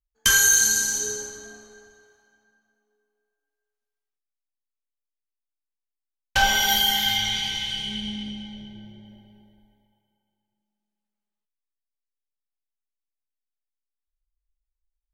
high pitch stab
Scary sound used to create high suspense
macabre, scary, anxious, bogey, phantom, creepy, hell, dramatic